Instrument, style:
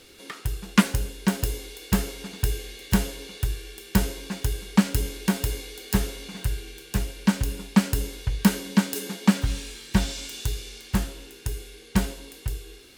drum kit, rock